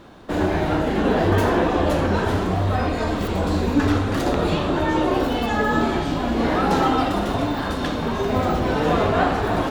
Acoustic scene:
cafe